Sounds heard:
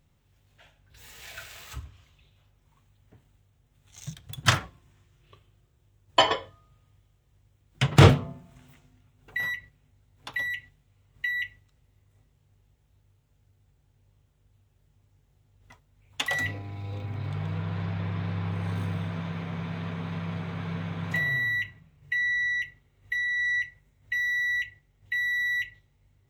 cutlery dishes, microwave, running water